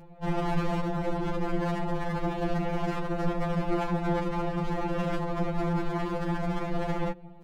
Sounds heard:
boat and water vehicle, vehicle